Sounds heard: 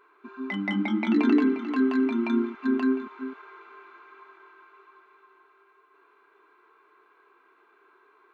marimba and xylophone, mallet percussion, percussion, musical instrument, music